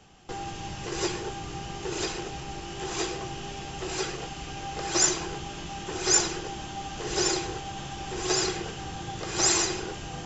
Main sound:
slide rail